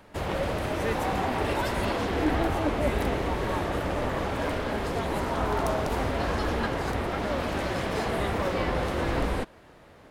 Ambience, London Waterloo Train Station
Just under 5 minutes of raw ambience taken at London Waterloo Train Station. You can hear various people walking past, a few statements from the transit announcements.
An example of how you might credit is by putting this in the description/credits:
The sound was recorded using a "H1 Zoom recorder" on 19th January 2017.